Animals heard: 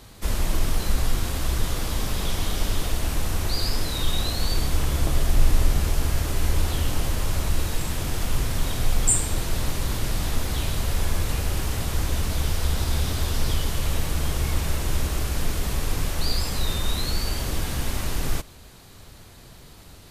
Blue-headed Vireo, Eastern Wood pewee, Ovenbird